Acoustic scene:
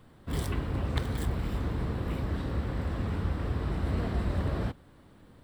residential area